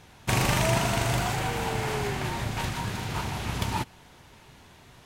Go Kart Racing Outdoors - Moderate Traffic - Sparse Crowd Noise
Recorded next to a go kart race track with moderate kart traffic and sparse crowd noise.